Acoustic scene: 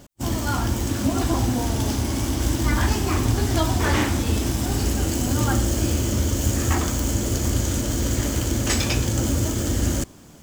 restaurant